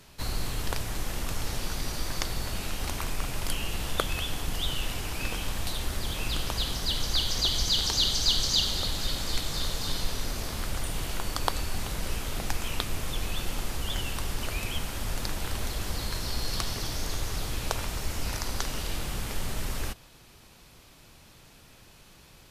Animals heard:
Black-throated Blue Warbler, Black-throated Green Warbler, Ovenbird, Scarlet Tanager